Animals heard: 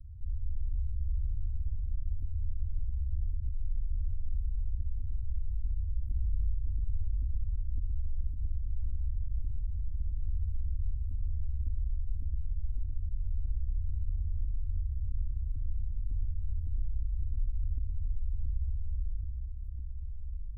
Black-throated Green Warbler